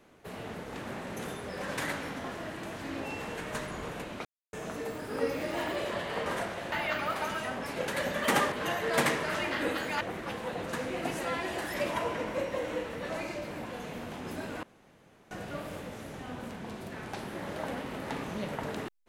Recording made on 17th feb 2013, with Zoom H4n X/y 120º integrated mics.
Hi-pass filtered @ 80Hz. No more processing
Interior from green park underground station on london. in front of control doors